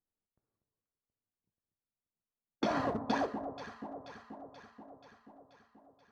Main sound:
cough